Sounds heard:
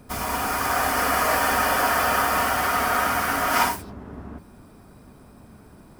toilet flush, domestic sounds and home sounds